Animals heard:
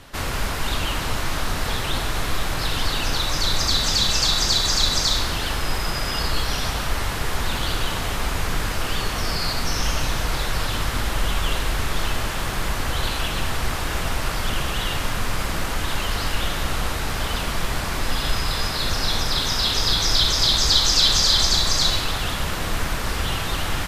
Black-throated Blue Warbler, Black-throated Green Warbler, Ovenbird, Red-eyed Vireo